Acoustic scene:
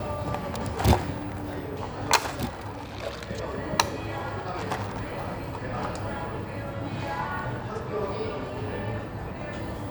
cafe